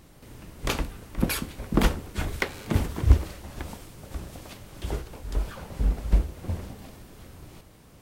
walk downstairs
A quick recording of a person walking down a double-flight of carpeted stairs. The recording was captured pretty clearly, despite my use of a cheap condenser mic for the recording.
downstairs, stairs, walk, down, recording